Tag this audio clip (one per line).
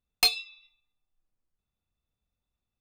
bottle
ding
hit
metal
tink